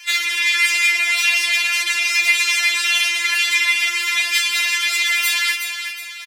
Walla university
Lomonosov Moscow State University